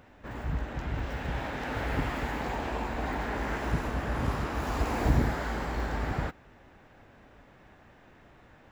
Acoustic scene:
street